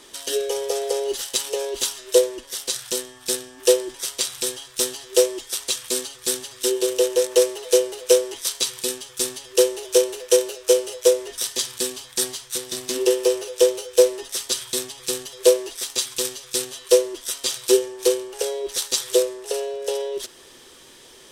Calango2berimbau
Capoeira Mestre Calango was nice enough to do a couple of short recordings on the berimbau for me. A berimbau is a one stringed instrument with the string made from the inside liner of a truck tire, it has a claxia(sp?) a shaker with it and is modulated by placing the gourd against the stomach and removing it.
66, 67, birmbau, capoeira, hdp2, music, sennheiser, tascam